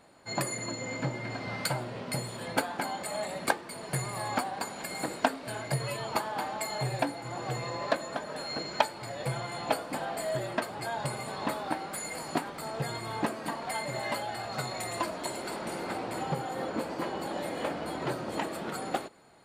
Hare krishnas on busy street
Recorded on Marantz PMD661 with Rode NTG-2.
Two Hare Krishnas dancing and chanting their way down down the opposite side of Oxford street in London one busy afternoon.
drum, hare-krishnas, busy, field-recording, cymbal, rama, oxford, hare, krishna, chant, street, ambiance, London, city, dance